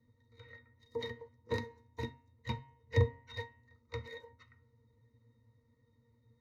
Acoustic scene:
kitchen